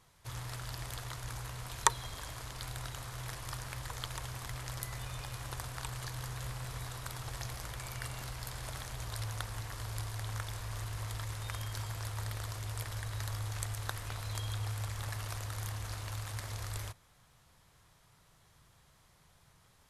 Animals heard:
Black-capped Chickadee, Wood Thrush